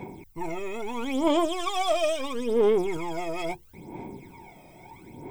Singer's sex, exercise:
male, scales